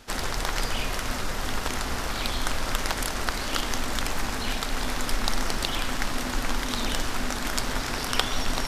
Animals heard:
Black-throated Green Warbler, Red-eyed Vireo